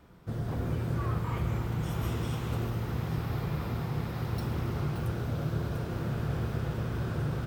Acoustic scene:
subway